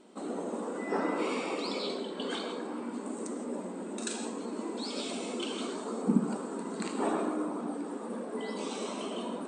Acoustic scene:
residential area